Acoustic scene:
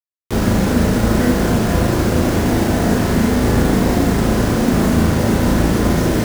subway